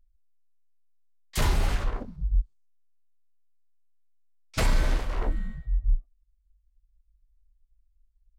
big metallic robot footsteps
Big robot footsteps, designed using several metal sounds, lfe sounds & Operator FM synth in Ableton
big, foley, footstep, gamesound, lfe, mechanic, metal-hit, robot, sfx, sound-design, sounddesign